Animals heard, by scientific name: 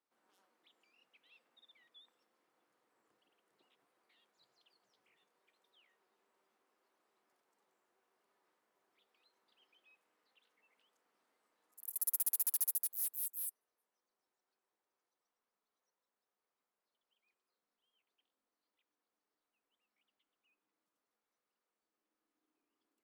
Neocallicrania selligera